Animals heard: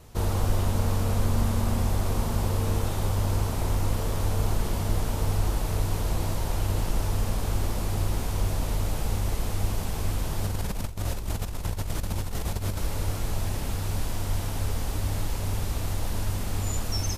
Brown Creeper